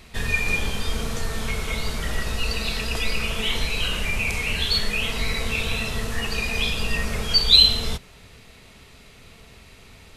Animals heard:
Apapane, Red-billed Leiothrix